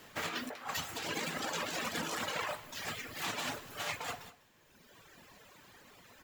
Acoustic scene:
restroom